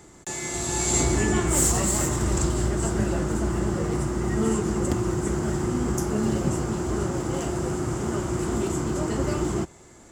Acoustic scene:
subway